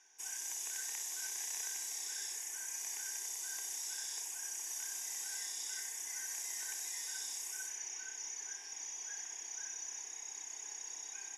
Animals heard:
Amazonian Trogon, Black-faced Antthrush, Goeldi's Antbird, unidentified bird